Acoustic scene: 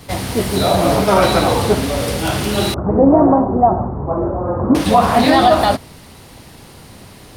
restaurant